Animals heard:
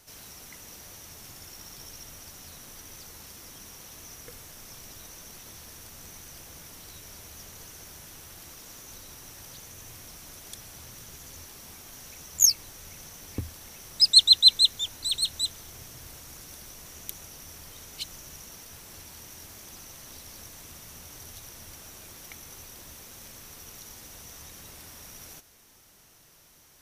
Wood Sandpiper